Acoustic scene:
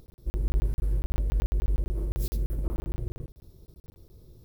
elevator